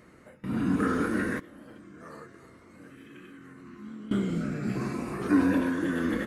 Zombie Group 8D
Multiple people pretending to be zombies, uneffected.
horror, solo